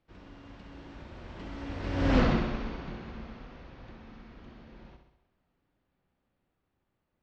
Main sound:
slide rail